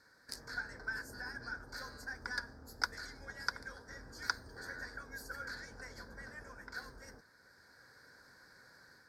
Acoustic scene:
car